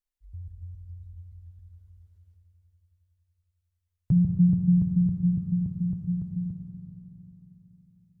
EVOLUTION EVS-1 PATCH 097
Preset sound from the Evolution EVS-1 synthesizer, a peculiar and rather unique instrument which employed both FM and subtractive synthesis. This pulsed sound is a multisample at different octaves.
evolution, evs-1, gated, patch, preset, pulse, pulsed, synth, synthesizer